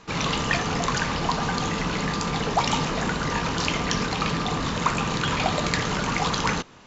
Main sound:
pump